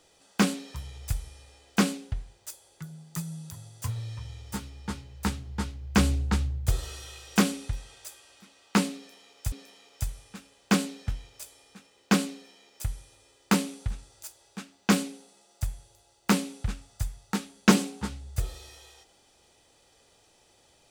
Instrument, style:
drum kit, rock